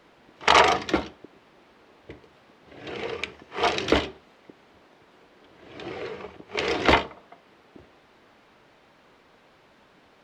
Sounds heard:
drawer open or close, domestic sounds and home sounds